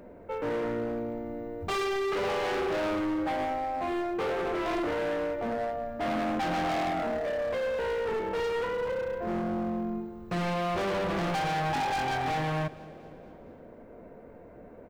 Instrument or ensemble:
solo piano